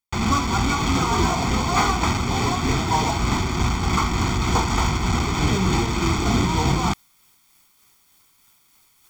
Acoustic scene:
restaurant